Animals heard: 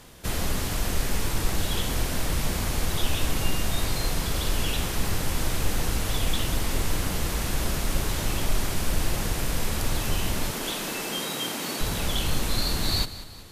Black-throated Blue Warbler, Hermit Thrush, Red-eyed Vireo